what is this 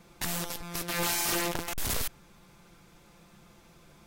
unins000rip
A sample from a databent file in Audacity. Use and abuse at will :)
glitch, unprocessed, databending, digital, raw